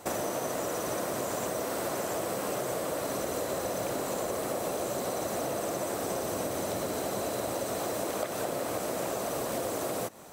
GRILLOS OMAN
Night has fallen over the impressive Khor Rori arceological site in Dhofar, Oman. (Mono 48-24; Rode NTG-2 Shotgun Mic/PMD 660 Marantz Portable Recorder.)
ambience, crickets, night